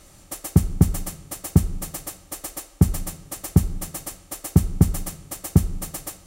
Just a drum loop :) (created with Flstudio mobile)
synth, dubstep, drums, 120bpm